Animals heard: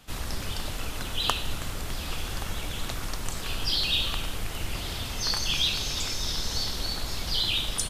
Indigo Bunting, Red-eyed Vireo, Wood Thrush